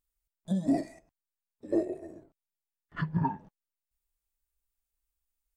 Male zombie getting hit. My first attempt to create a zombie sound. Recorded with Audacity.